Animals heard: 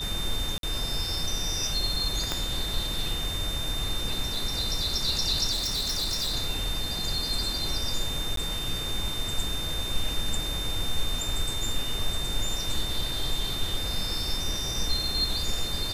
Black-capped Chickadee, Black-throated Green Warbler, Ovenbird, Yellow-rumped Warbler